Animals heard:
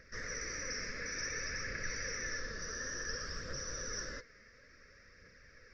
Black-faced Antthrush, Long-billed Woodcreeper, Plumbeous Antbird